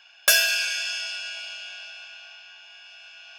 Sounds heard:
crash cymbal, hi-hat, cymbal, percussion, musical instrument, music